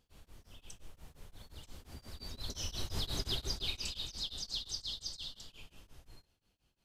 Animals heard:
Black-throated Green Warbler, Ovenbird, Red-eyed Vireo